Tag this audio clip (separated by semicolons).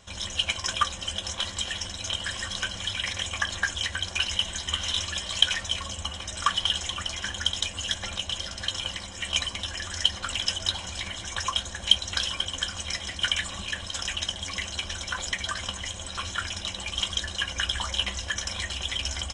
pipe; water; water-spring; field-recording; water-tank; sound-effect; ambient; movie-sound